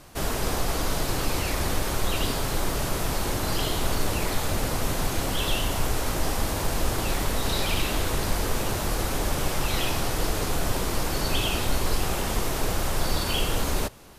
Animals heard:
Red-eyed Vireo